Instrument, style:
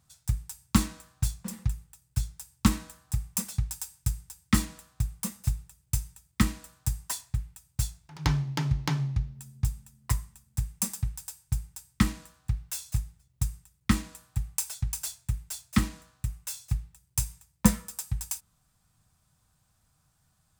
drum kit, reggae